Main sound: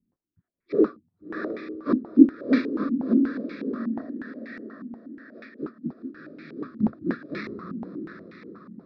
sniff